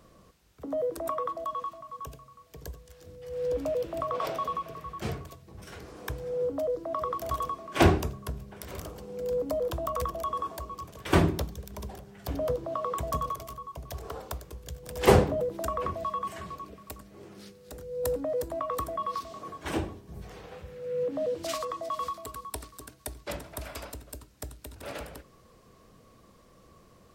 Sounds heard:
keyboard typing, phone ringing, wardrobe drawer open close